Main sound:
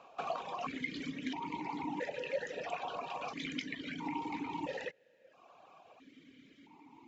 pump